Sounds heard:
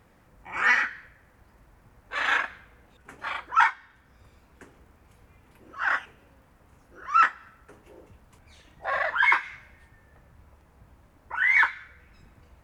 bird vocalization and bird call and bird song, bird, wild animals, animal